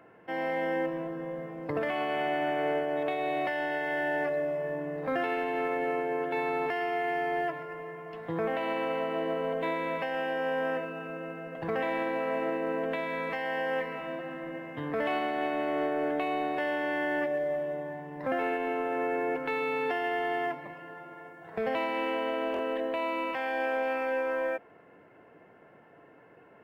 Ambient Lo-Fi guitar chords
Some ambient guitar chords.
Recorded with a PRS SE 245 guitar and Peavey Vypyr 15 amp on to an ipod touch.
Chords are:
Am
D
A D shape chord at the 5th fret.
Enjoy!
vintage, PRS, guitar, ambient, soft, calm, crackly, chords